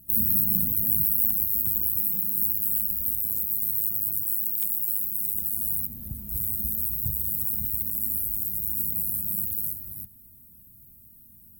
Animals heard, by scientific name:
Roeseliana roeselii